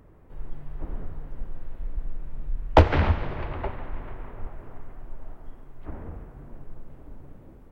Recorded 70mm salute cannons at a distance of about a half a mile. The battery of cannons in near a river in a valley on the Hudson River.
cannon, military, explosion